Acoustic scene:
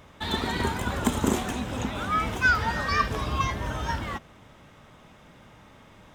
park